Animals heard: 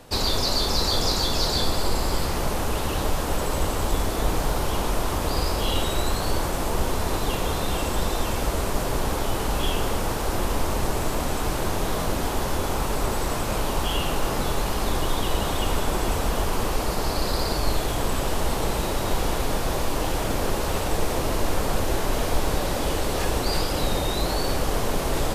Blackpoll Warbler, Eastern Wood pewee, Ovenbird, Pine Warbler, Red-eyed Vireo, Veery, White-throated Sparrow